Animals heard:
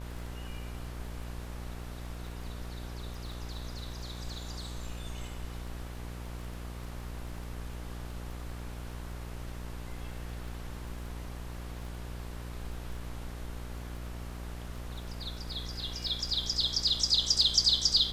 Blackburnian Warbler, Ovenbird, Wood Thrush